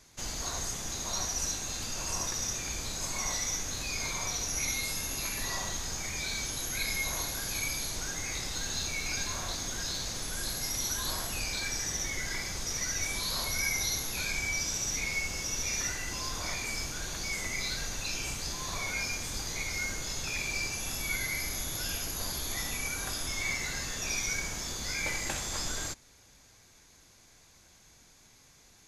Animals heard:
Amazonian Barred-Woodcreeper, Dull-capped Attila, Spix's Guan, White-necked Thrush